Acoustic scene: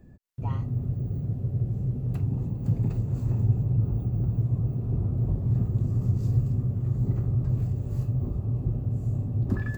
car